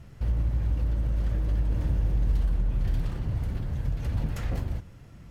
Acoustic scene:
bus